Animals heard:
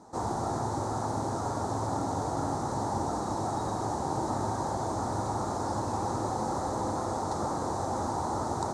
American Crow